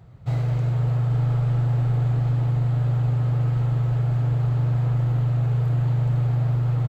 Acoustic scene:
elevator